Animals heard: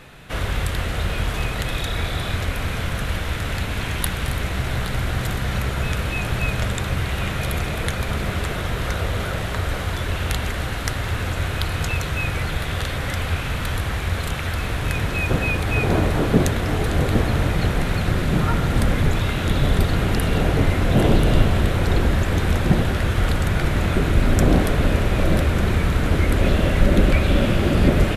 American Crow, Northern Cardinal, Tufted Titmouse